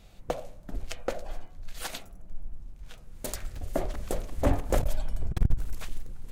FX Footsteps Metal 01
feet, foley, foot, footstep, footsteps, shoe, step, steps, walk, walking